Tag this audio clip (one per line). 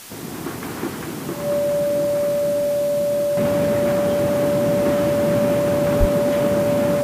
door
storm
shake
rattle
wind
gate
gust
wood
barn
country